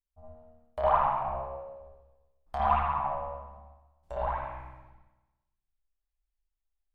boing sounds
Series of sounds from a jews harp